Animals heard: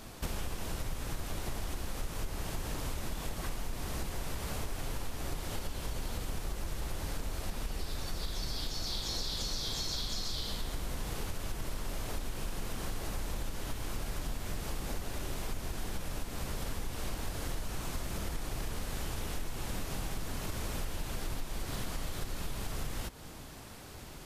Ovenbird